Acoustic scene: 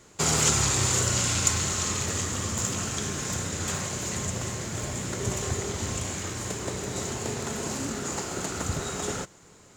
residential area